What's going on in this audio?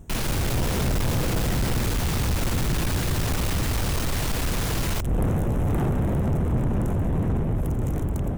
big fire1
fire, flame, flames, fireplace, burn, burning, horror